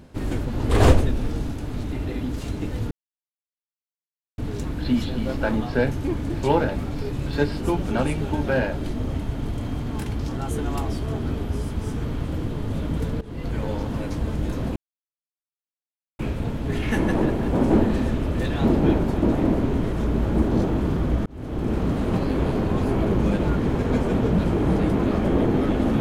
Subway of Prague
One Autumnal Evening in the Prague subway from Hlavni nadrazi (Main Railway Station) to Vltavska station.
2016, ambiance, automat, casa-da-m, city, czech, field-recording, metro, money, people, Prague, subway, tickets, voice